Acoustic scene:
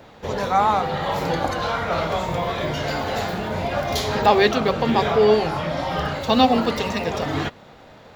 crowded indoor